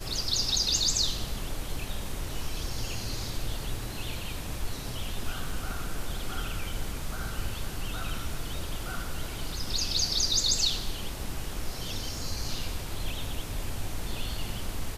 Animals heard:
American Crow, Chestnut-sided Warbler, Eastern Wood pewee, Red-eyed Vireo